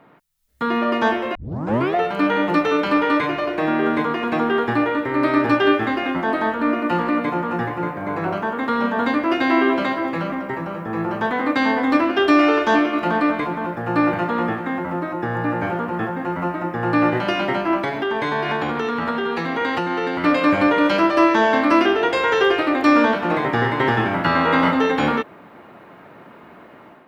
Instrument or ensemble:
solo piano